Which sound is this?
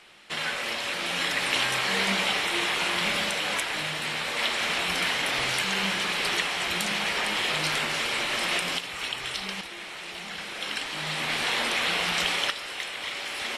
fountain in commercial center 211210
21.12.2010: about 20.15. Kupiec Poznanski commercial center on Strzelecka street. the fountain sound located in the main hall in building. in the background music, voices, opening the doors.
noise, commercial-center, drone